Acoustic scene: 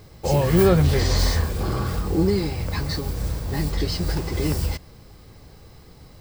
car